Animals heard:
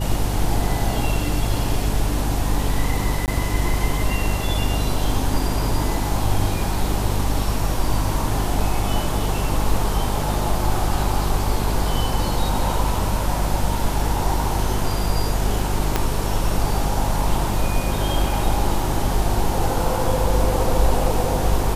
Black-throated Green Warbler, Hermit Thrush, Ovenbird, Pileated Woodpecker